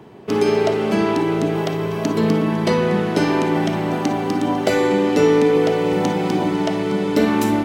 Space Syndrome
A short, funny and weird musical theme, hope you can make use of it :)
cartoon, film, funny, game, loop, movie, music, soundtrack